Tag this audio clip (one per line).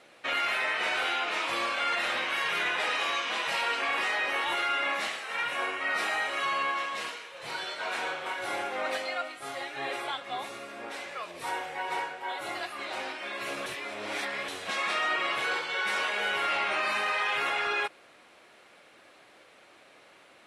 poznan
pasazkultury
opening
orchestra
oldmarket
ceremony
maciejkurak
brassband
ramaja
wrzesnia
art